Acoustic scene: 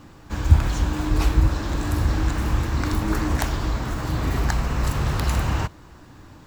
residential area